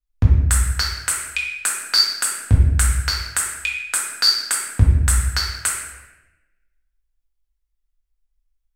West Side Bike Beat
A little beat made in Garageband v10.3.4. Uses the Boutique 78 beat machine at 105 bpm for a dainty and quirky sound.
Credit Marc Ella Roy and link to this page if you use this beat! Thanks!
105-bpm, beat, beat-machine, beats, cheery, drum-loop, fun, garage, happy, lofi, loop, music, percussion-loop, quirky, rhythm, song